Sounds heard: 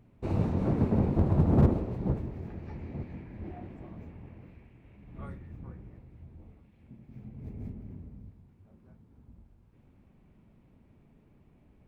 thunder, thunderstorm